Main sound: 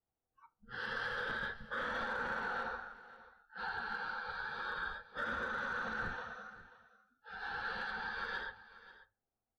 sigh